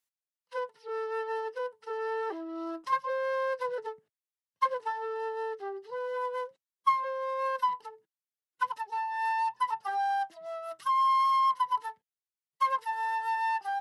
Western Concert Flute 07 - 150bpm - G - New Nation
trap, smooth, music, wind, loop, fun, eastern, recording, woodwind, hip-hip, wood-wind, instrument, rnb, flute, rap, live